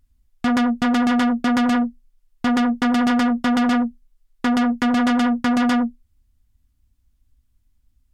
Some recordings using my modular synth (with Mungo W0 in the core)
Analog, Modular, Mungo, Synth, W0